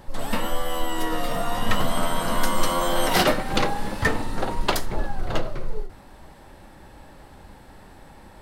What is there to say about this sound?
Designa Factory Sounds0003
field-recording factory machines
factory, field-recording, machine